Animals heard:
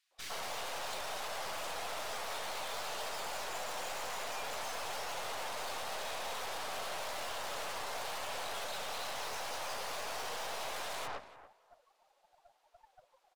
Yellow-rumped Warbler